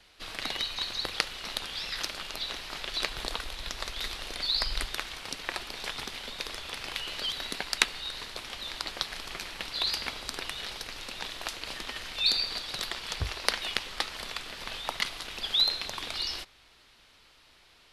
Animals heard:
Hawaii Amakihi, Iiwi